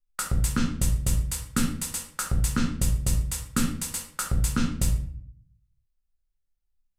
drum loop with fill made with samples from the original doctor rhythm drum machine. 2005